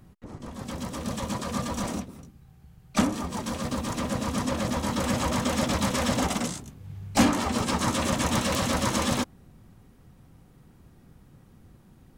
This is the start of my car old timer VW 1200 from 1963 Years. Recorded with the Shure microphone on the Akai recorder of the year 1991 in front of my garage